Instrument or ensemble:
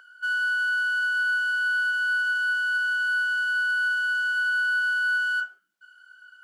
renaissance organ